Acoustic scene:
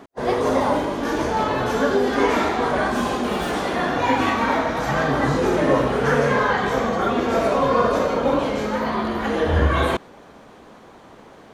crowded indoor